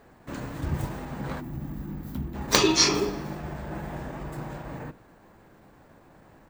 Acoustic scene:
elevator